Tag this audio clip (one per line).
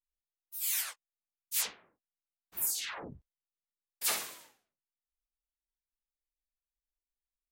power
fast
speed
science-fiction
sci-fi
powerdown
weapon
game-design
poweron
poweroff
speedup
change
laser
slowdown
lazer
fantasy
turn-on
slow
star-wars
star-trek
levelup
lazor
powerup